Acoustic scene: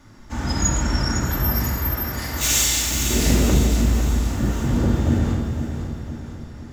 street